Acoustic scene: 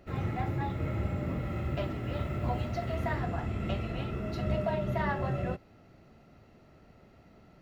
subway